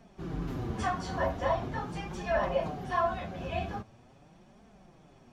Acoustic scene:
subway